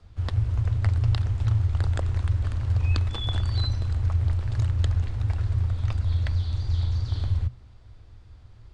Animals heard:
Hermit Thrush, Ovenbird